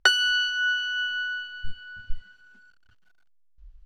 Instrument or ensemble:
psaltery